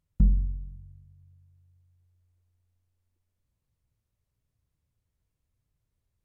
Nagra ARES BB+ & 2 Schoeps CMC 5U 2011.
bass drum hit on the hand
bass, drum